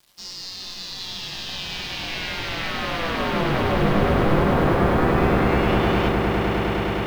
Electronic pulses phase in and out, re-verb and increase in pitch and volume. Sounds like a UFO or space effect. Generated with Sound Forge 7 FM Synth